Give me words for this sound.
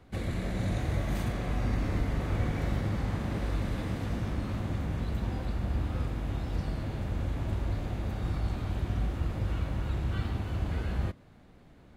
Seagulls, birds and cars passing ambience out side St Georges Theatre Great Yarmouth UK